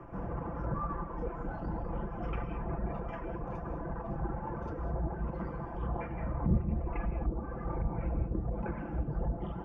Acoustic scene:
residential area